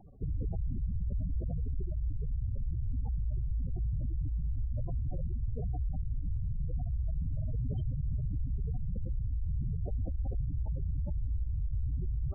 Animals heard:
Eastern Wood-Pewee